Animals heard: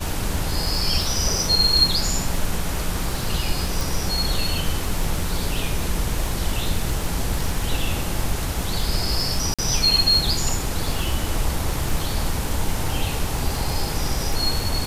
Black-throated Green Warbler, Red-eyed Vireo